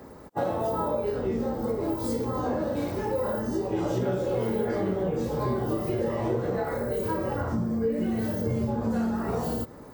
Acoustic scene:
crowded indoor